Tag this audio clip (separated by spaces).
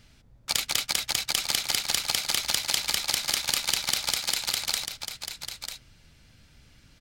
650d apogee apogee-mic canon mic rapid reference shutter t4i